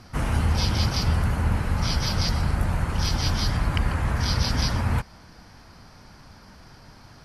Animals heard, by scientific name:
Pterophylla camellifolia